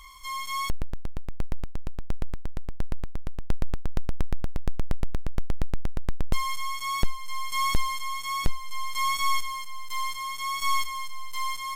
This is the audio sample from The Disco LED Hack
Description:
This is a How-To video that illustrates how to hack into a self-flickering LED.
This experiment was conducted during the MusicMakers HackLab at the Artifact Festival at the STUK Kunstzentrum in Leuven, Belgium
With Arvid Jense, Elvire Flocken-Vitez and Create Digital Music.
Sample available here!
Thanks Amine Mentani!